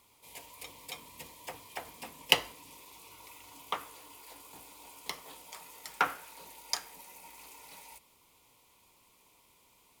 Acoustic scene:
kitchen